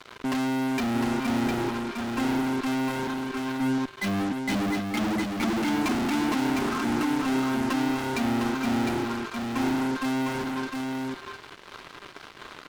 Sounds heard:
marimba and xylophone, mallet percussion, percussion, musical instrument, music